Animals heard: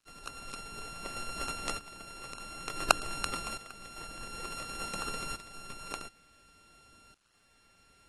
Hawaii Akepa